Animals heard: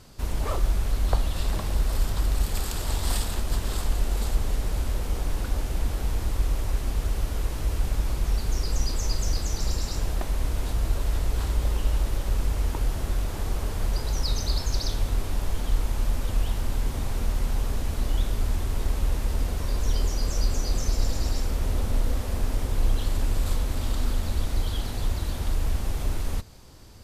Canada Warbler, Nashville Warbler, Red-eyed Vireo